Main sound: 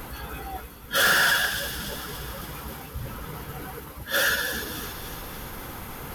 sigh